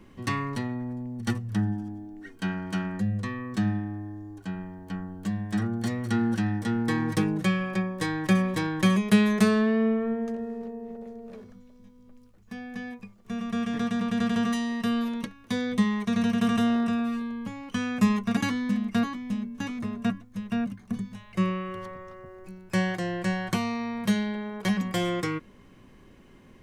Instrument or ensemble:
acoustic guitar